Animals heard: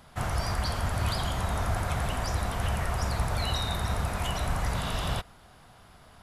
Gray Catbird, Red-winged Blackbird